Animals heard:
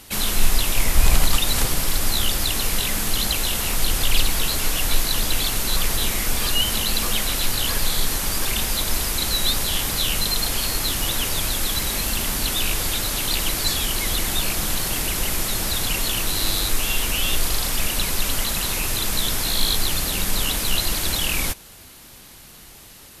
Eurasian Skylark, Hawaii Amakihi